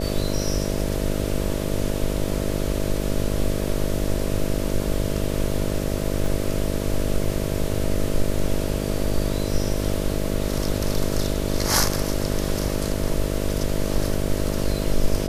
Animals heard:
Black-throated Blue Warbler, Black-throated Green Warbler, Ovenbird